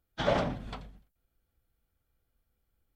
jolt, launches y
launches, y